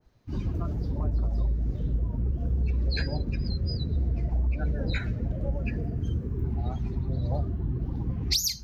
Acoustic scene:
park